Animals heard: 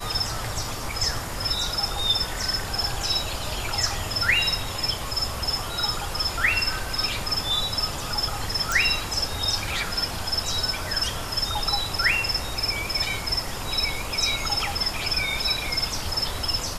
Collared Sunbird, Slate-colored Boubou